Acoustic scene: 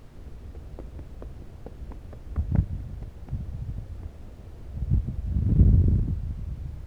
residential area